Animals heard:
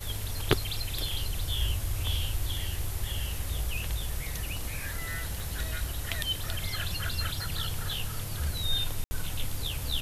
Erckel's Francolin, Eurasian Skylark, Hawaii Amakihi